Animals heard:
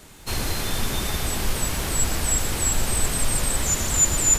Golden-crowned Kinglet, Mountain Chickadee